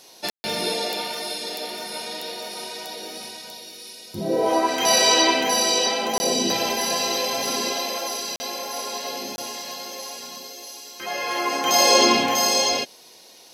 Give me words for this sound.
creepy backround noize
haloween, music, creepy, nozie, backround